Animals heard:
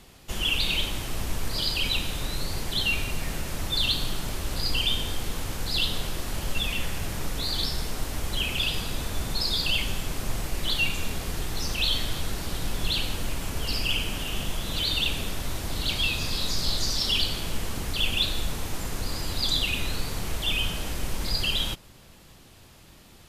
Blackburnian Warbler, Eastern Wood pewee, Ovenbird, Red-eyed Vireo, Scarlet Tanager